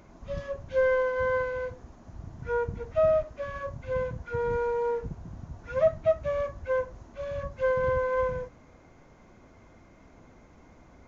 Played on indian bamboo flute (transverse)
jingle, bamboo-flute, flute, birthday, bday